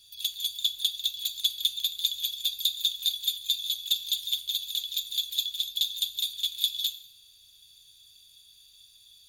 5 bells jingling recorded with H5 Zoom with NTG-3 mic.